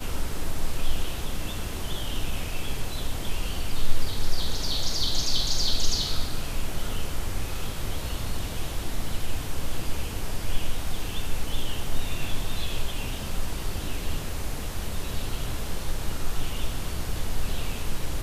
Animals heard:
American Robin, Blue Jay, Ovenbird, Red-eyed Vireo